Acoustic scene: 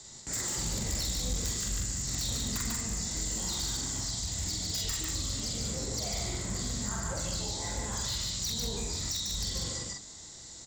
residential area